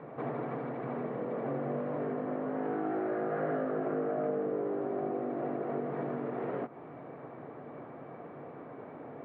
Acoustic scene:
bus